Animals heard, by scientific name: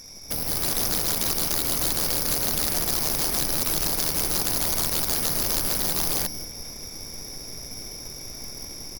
Physalaemus cuvieri